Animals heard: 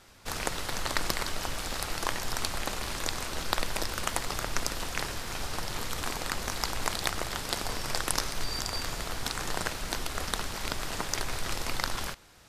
Black-throated Green Warbler